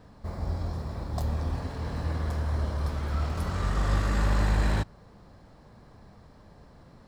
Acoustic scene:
residential area